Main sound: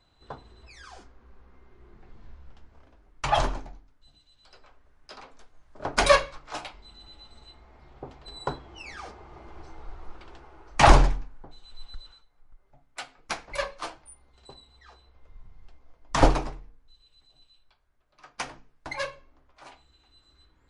alarm